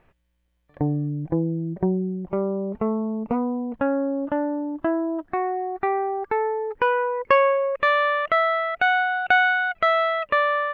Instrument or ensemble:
electric guitar